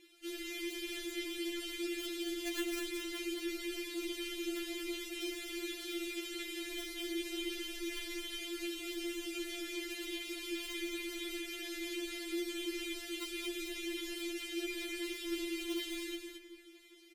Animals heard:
Hermit Thrush